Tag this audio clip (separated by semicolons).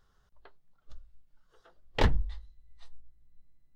bang; car; close; door; outside; shut